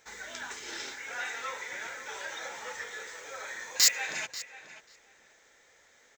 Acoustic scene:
crowded indoor